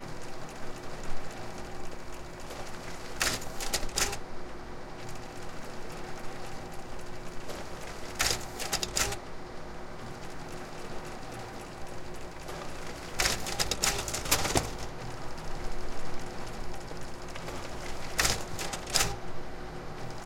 An office photocopier printing several pages and then entering standby.